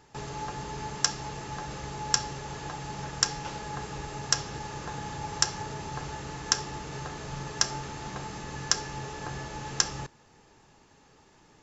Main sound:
valve